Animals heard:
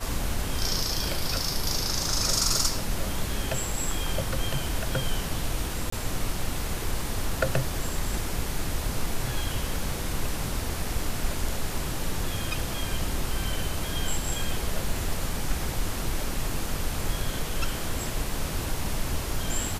Blue Jay, Golden-crowned Kinglet, Red Squirrel